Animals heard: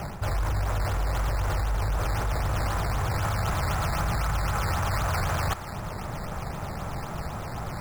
Northern Cardinal